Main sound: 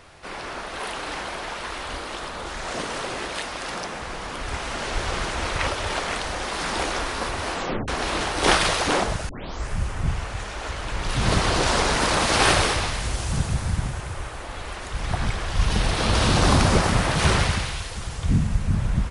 waves